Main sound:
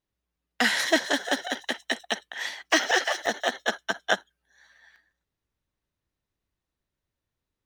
laughter